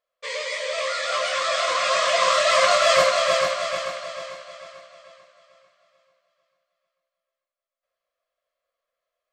just a riser
build, buildup, riser, sweep, swell, up, uplifter